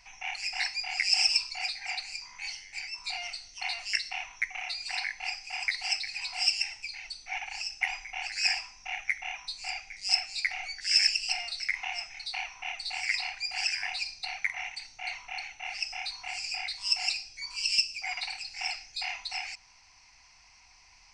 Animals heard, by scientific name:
Boana raniceps, Dendropsophus minutus, Dendropsophus nanus, Pithecopus azureus